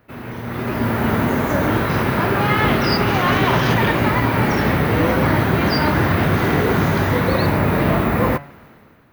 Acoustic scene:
residential area